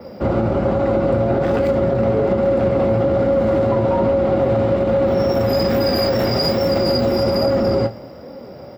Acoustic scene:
bus